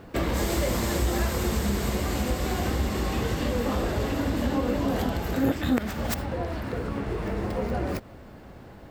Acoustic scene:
subway station